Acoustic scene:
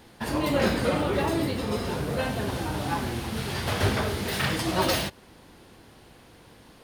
restaurant